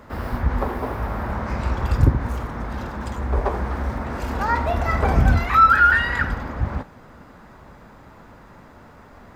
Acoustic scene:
residential area